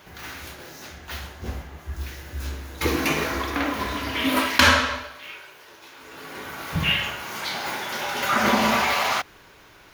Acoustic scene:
restroom